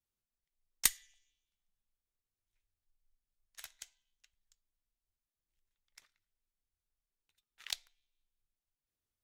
S&W M&P®9 M2.0™ handling (actual: room)
This is the M&P®9 M2.0™ (Military and Police) from Smith & Wesson, it's a recent updated 2017 pistol from the same company that made the famous .44 revolver from "Dirty Harry". Now they make lighter 9mm polyer striker fire handguns (as in no hammer to cock back) that a lot of people use including some US police departments, LAPD (phasing out), DEA; even champion world class shooter Jerry Miculek uses a slightly modified variant. It's also a popular choice for personal protection among other boring regular people.
These sounds are recorded differently from other offerings: echo room style. I think there's enough gun handling sounds recorded in a crystal clear sound booth. Not all gun fights are clean and outdoors. Sometimes you're doing a short film action sequence inside a tight house that usually has some reverb and your slide releases and reloads with no echo as you hear people yelling down hallways, it can sound out of place.
reload, tactical, wesson, polymer, smith, handgun, magazine, gun, cock, reverb, room, smith-and-wesson, pistol, weapon